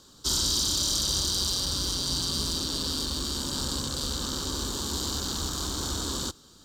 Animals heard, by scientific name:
Neotibicen lyricen